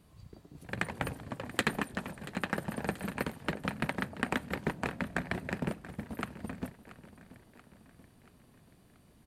Trolley BumpyStreet
Luggage Trolley wheels moving on bumpy street floor
baggage, Trolley